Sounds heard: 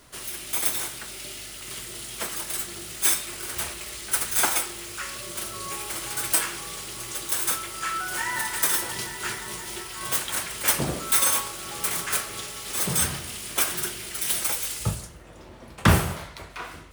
cutlery dishes, phone ringing, running water, wardrobe drawer open close